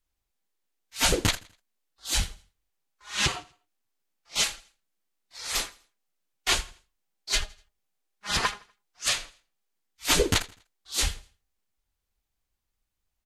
blowgun - pipeblow - dart shotting
Loopable sounds of a blowgun made by me.
blowgun, darts, impact, shot, tube